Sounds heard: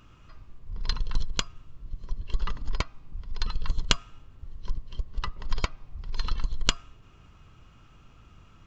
mechanisms